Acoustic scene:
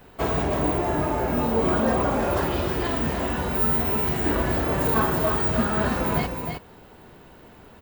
cafe